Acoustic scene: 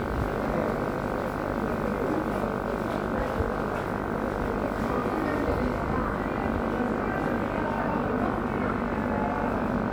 subway station